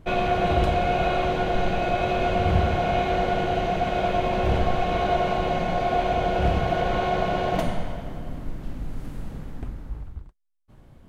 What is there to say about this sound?
STE-006 Classroom - Beamer Screen
Blinding down electrically the beamer screen of a classroom.